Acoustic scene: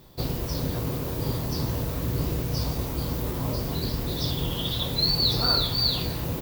park